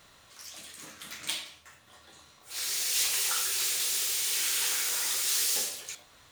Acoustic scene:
restroom